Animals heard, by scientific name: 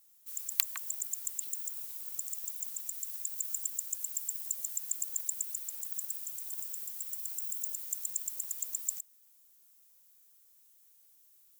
Decticus albifrons